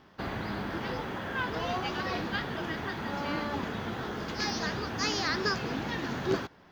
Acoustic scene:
residential area